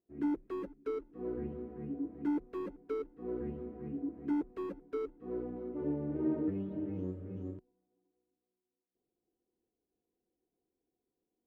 Dark Ruler
The Devil Managing a Key Board.Recorded at 118bpm.